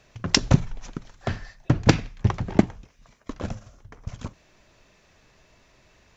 awfulTHEaudio runterfallen combo 01
more things falling on an carpet ground touching an metal chair, taken with AKGc4000b